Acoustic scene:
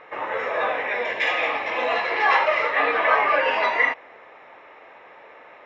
crowded indoor